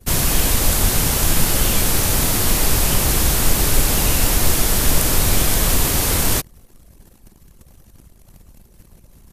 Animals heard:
Red-eyed Vireo